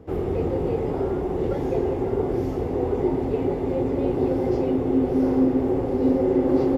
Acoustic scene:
subway